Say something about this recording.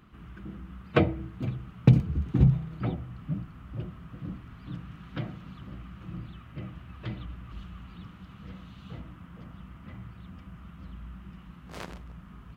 Contact Mic Newport Footbridge Floor 01
southwales, footbridge, vibration, rumble, newport, bridge, contact, contactmic, eerie